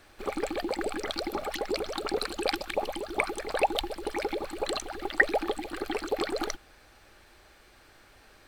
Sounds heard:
stream, water